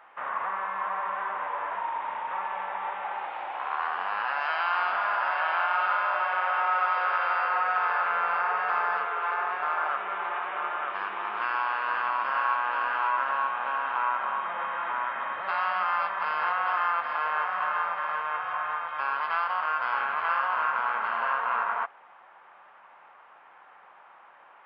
This sound is from a collection of Sound FX I created called Sounds from the Strange. These sounds were created using various efx processors such as Vocoders, Automatic filtering, Reverb, Delay and more. They are very different, weird, obscure and unique. They can be used in a wide variety of visual settings. Great for Horror Scenes, Nature, and Science Documentaries. This is how a cold winter sounds
aggressive, big, bright, calm, chaotic, confused, dark, Different, discovery, disturbing, Efx, FX, Nature, Sound, Soundtrack, Space, Strange, Transformational, Ufo, Unique, Universe, Weird